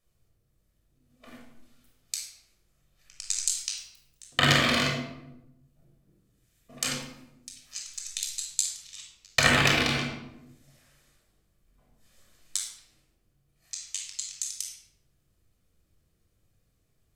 Rolling Single and Dual 20-Sided Dice
Rolling a single twenty-sided plastic die on a wooden desk, followed by two dice being shaken and rolled together on the same desk. Recorded with a Zoom h6.
20-sided, Dice, Polyhedral, d20, die, roll, rolling